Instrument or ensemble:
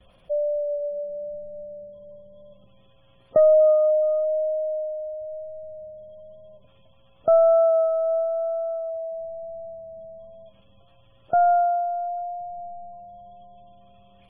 electric guitar